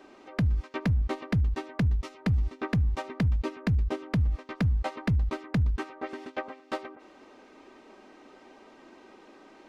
Sinthy stuff
A sound I constructed while fooling around the Predator synth inside of FL Studio.
ENJOY!
If you do decide to use this in any of your productions, don't forget where you got it from.
Thanks in advance.
fl, guitar, house, like, predator, sample, studio, Synth, trance